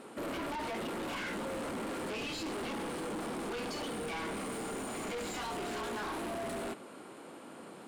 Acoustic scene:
subway